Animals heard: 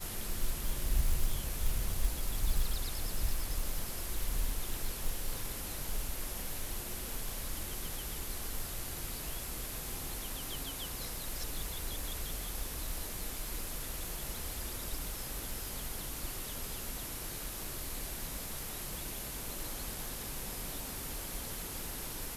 Eurasian Skylark, Hawaii Amakihi